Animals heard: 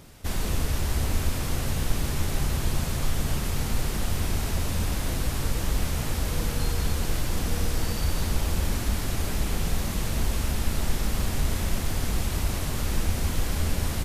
Black-throated Green Warbler